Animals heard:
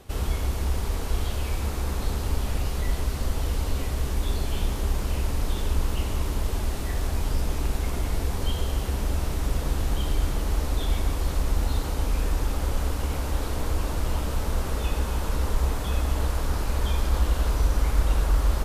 Red-eyed Vireo